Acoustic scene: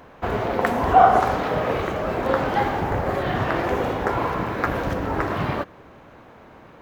crowded indoor